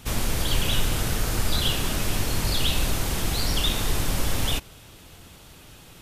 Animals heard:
Red-eyed Vireo